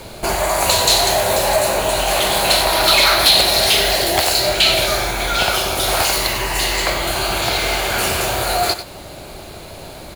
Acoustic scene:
restroom